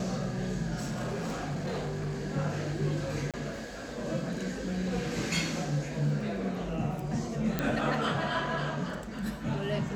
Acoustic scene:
crowded indoor